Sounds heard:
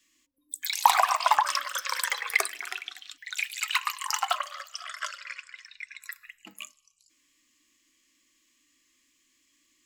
liquid